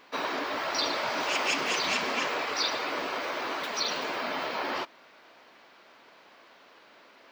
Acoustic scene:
park